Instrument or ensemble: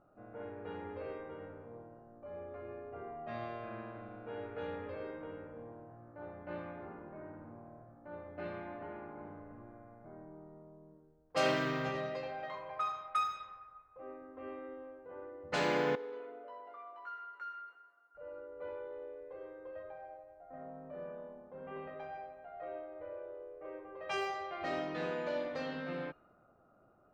solo piano